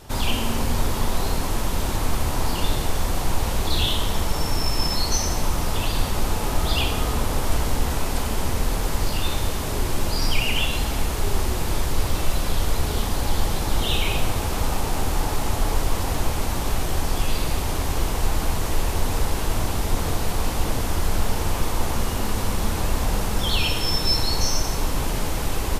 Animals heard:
Black-throated Green Warbler, Ovenbird, Red-eyed Vireo